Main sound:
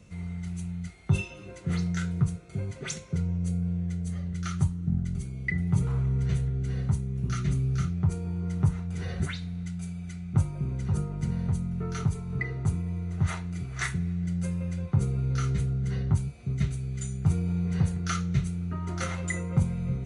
singing